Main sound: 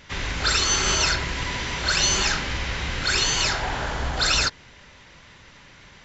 slide rail